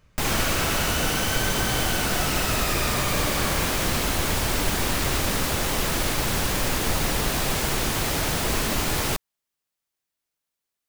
Edited version of one of squeaky chair in the office recordings processed with Paul's Extreme Sound Stretch to create a ghostlike effect for horror and scifi purposes.
squeak, scary, spooky, evil, haunting, paranormal, texture, stretch, demonic, ghost, chair